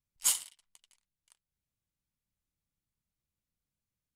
marbles - 15cm ceramic bowl - shaking bowl full - ~13mm marbles 02
Shaking a 15cm diameter ceramic bowl full of approximately 13mm diameter glass marbles.